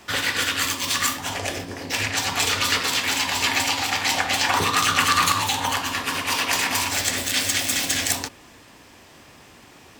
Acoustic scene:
restroom